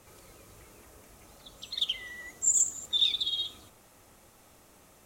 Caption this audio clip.
Birds singing in spring - European robin - Forest - Rotkehlchen
Forest, Bird, Park, Birds, recording, Vogel, Nature, Animal, Natur, outdoor, spring